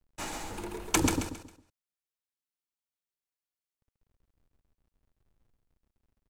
sliding object in draw
opening of the draw and an object slides in the draw.